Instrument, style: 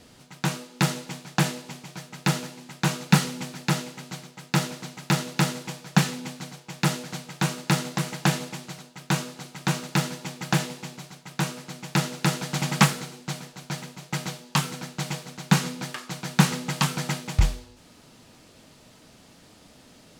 drum kit, rock